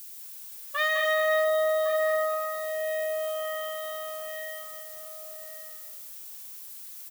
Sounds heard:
wind instrument and woodwind instrument, musical instrument, music